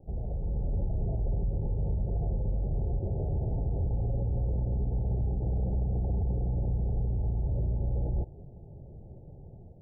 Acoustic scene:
car